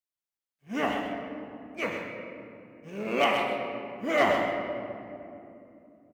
Voice Male Attack Mono
Sound of male attacking/grunting.
Gear : Rode NTG4+